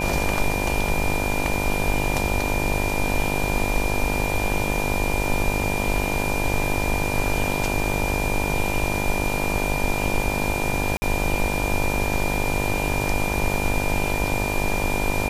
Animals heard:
Red-eyed Vireo